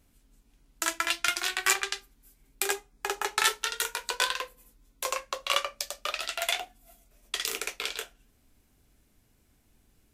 One of those bendy straw tube things
bendable, bendy, hollow, noise-maker, pop, popping, snaps, toy, tube